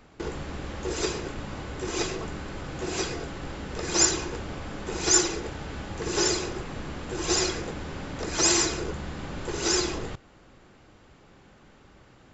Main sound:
slide rail